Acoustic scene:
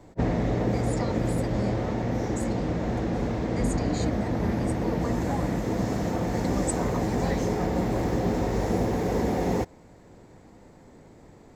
subway